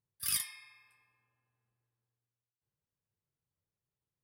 The sound of an egg slice cutter. I've 'played' an arpeggio on the strings of it. Recorded with an AKG C2000b.
kitchen, egg, slice, string, cutter